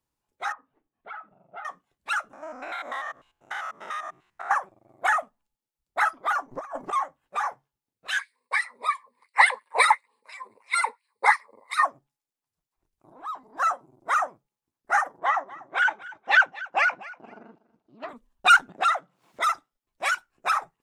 One of our small dogs barking in my home studio--recorded with AKG C391 microphone via digital mixer into Adobe Auditon